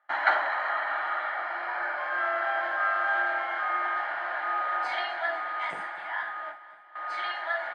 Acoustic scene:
subway